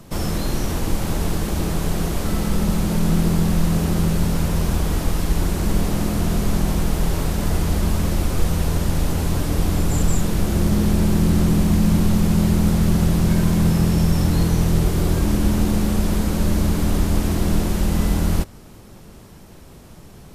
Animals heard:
Black-throated Green Warbler, Golden-crowned Kinglet